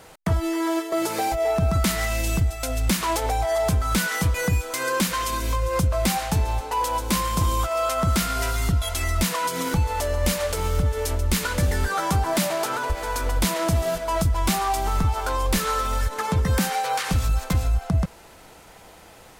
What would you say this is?
I Wish (loop)
electronic, hat, house, bass, limiter, kick, reverb, Fruity-Loops, synth, perc, snare, compression, fx, dubstep